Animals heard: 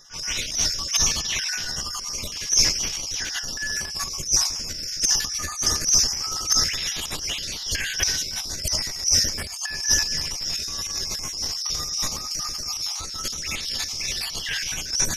Black-capped Becard, Black-faced Antthrush, Buff-breasted Wren, Dusky-capped Greenlet, Gray Antbird, Hauxwell's Thrush, Screaming Piha, Thrush-like Wren, unidentified bird